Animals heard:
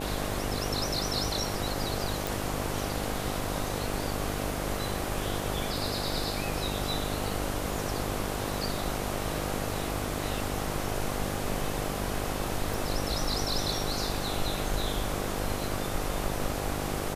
Fox Sparrow, MacGillivray's Warbler, Mountain Chickadee, Red-breasted Nuthatch